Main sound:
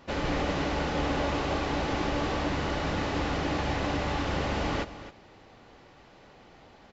fan